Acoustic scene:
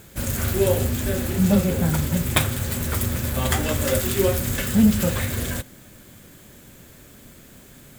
restaurant